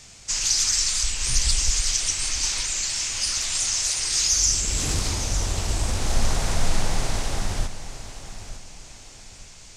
Birds taking of
This is a recording of really big flock of birds, taking a shower on the ground, in my driveway. I decided to see if i was lucky enough to get the sound of them, without disturbing them. I was in luck alright, and i got a real nice sound of their bathing, piping, and later their take-off, as a cat came too close. I would say, there was about 500 - 700 birds, so it gets nice and loud when they fly away.
This was recorded with a TSM PR1 portable digital recorder, with external stereo microphones. Edited in Audacity 1.3.5-beta on ubuntu 8.04.2 linux.
birds, loud, eating, birdbath, take-off, birdflock, birdnoise